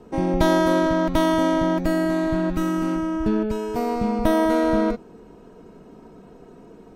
Samples of a (de)tuned guitar project.
chords, guitar, picking